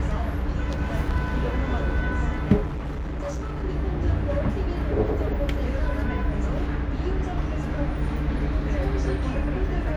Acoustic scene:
bus